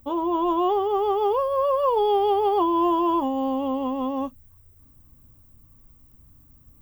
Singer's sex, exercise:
female, arpeggios